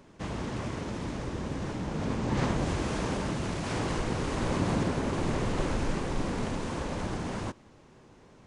Some sea-sounds I recorded for a surfmovie. Recorded in Morocco